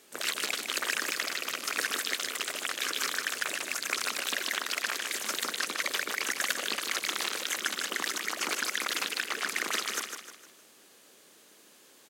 smeks1 cleaned ms1-50-80-100
Short processed sample of mouth-sounds, in Dutch 'smeks'